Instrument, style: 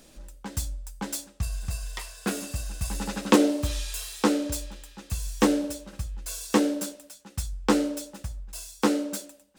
drum kit, soul